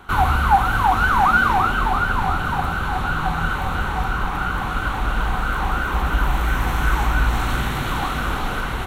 Sirens & Traffic on Upperton Road, Leicester 14.11.11
This is a binaural recording made using the Roland CS-10EM binaural mics. To get the full effect you should be listening to this recording through headphones.
I live on Upperton Road and sirens are one of main sonic features of the area as it is one of the main roads leading to Leicester Royal Infirmary.